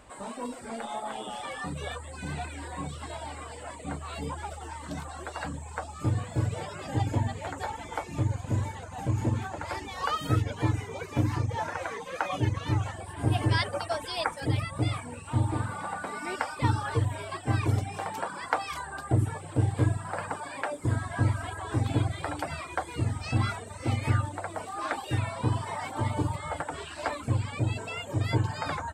Kitano jinja shrine matsuri
Ambient sounds of small local festival in Kitano Jinja. Music plays, taiko drums sounds, people talinkg. Magome, Tokyo. Raw, unedited, Tascam DR-40
Magome, Tokyo, shrine